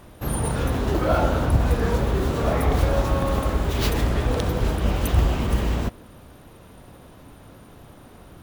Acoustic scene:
residential area